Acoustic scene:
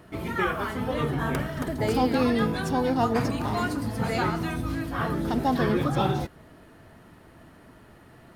crowded indoor